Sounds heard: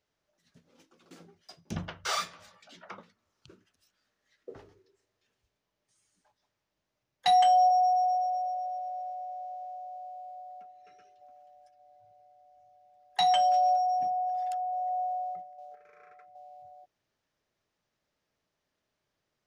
bell ringing, door open close, footsteps